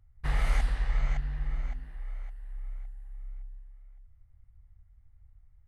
Spell explosion
Heavily relying on granular synthesis and convolution
loud, impact, magic, explosion, spell, wizard